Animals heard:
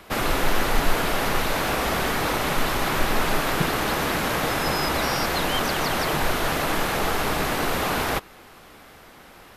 White-crowned Sparrow